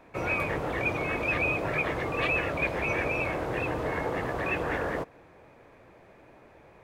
udale-bay
Recording of upcoming tide at Udale Bay with its wonderful birds. You can hear many wading birds, ducks, lapwing amongst others. Recorded using Zoom H1 V2 and edited in Audacity.